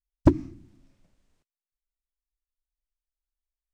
Loosing a plumber tool from the wall. Recorded with ZOOM H1.
indoor, ambient, instrument